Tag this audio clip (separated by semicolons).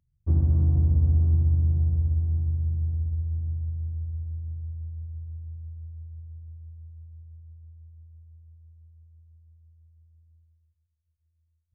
reverb; haunted; spooky; background; dong; creepy